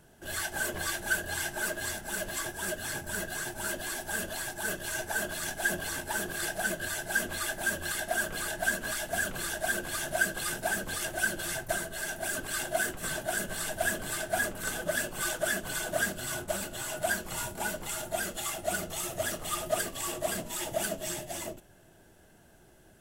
Sawing metal with a hacksaw.
The record was not edited in soft.